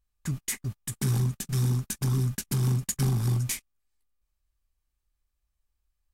Beatbox 01 Loop 017b DaGlitch@120bpm
Beatboxing recorded with a cheap webmic in Ableton Live and edited with Audacity.
The webmic was so noisy and was picking up he sounds from the laptop fan that I decided to use a noise gate.
This is a cheesy beat at 120bpm with a big boom kick.
Several takes and variations. All slightly different.
beatbox, kick, Dare-19, rhythm, noise-gate, bass, boomy, bassdrum, 120-bpm, boom, loop